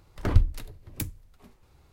Close window
Closing a windown in the main room.
window, slam